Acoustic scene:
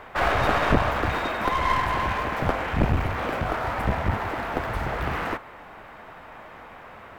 subway station